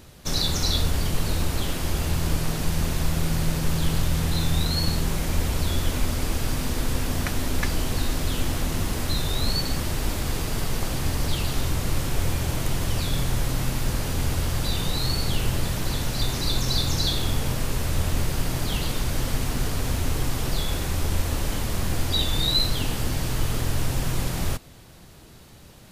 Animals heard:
Blue-headed Vireo, Dark-eyed Junco, Eastern Wood pewee, Ovenbird